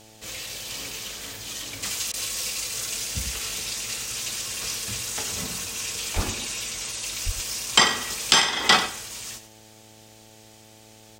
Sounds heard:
cutlery dishes, running water, wardrobe drawer open close